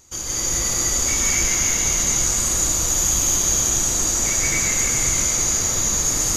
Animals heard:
Hauxwell's Thrush, unidentified bird